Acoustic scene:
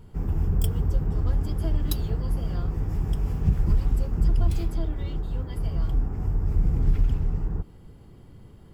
car